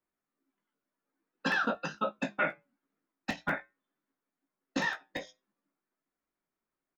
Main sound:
cough